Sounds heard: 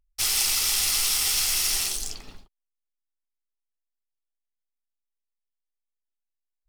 sink (filling or washing), domestic sounds and home sounds